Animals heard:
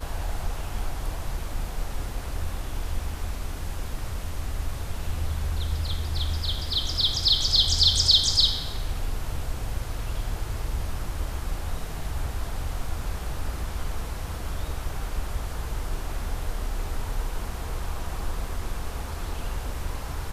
Ovenbird, Red-eyed Vireo